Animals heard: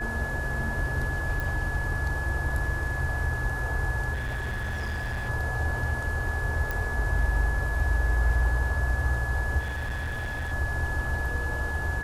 Red-winged Blackbird